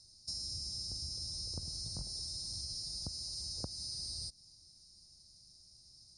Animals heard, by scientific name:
Neocicada hieroglyphica